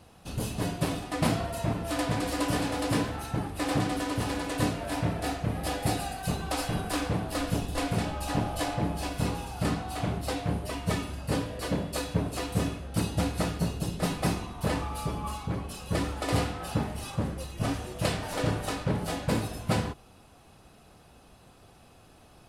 TRATADA190127 0792 organizada tascam stereo 2
Radio Talk - Stadium - Recording - Soccer - Ambience